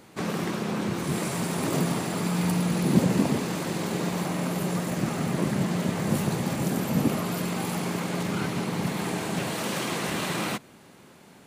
VIIIagosto/h24 lunedi 10:00 bySen
Progetto di rivisitazione di Piazza VIII Agosto a Bologna realizzata dal gruppo di studio dell'Accademia delle Belle Arti corso "progetto di interventi urbani e territoriali" del prof. Gino Gianuizzi con la collaborazione di Ilaria Mancino per l'analisi e elaborazione del paesaggio sonoro.
Questa registrazione è stata fatta lunedi di Maggio alle ore 10:00 da Sen